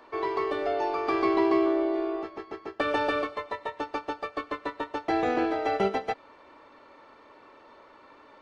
Composed by myself with noteflight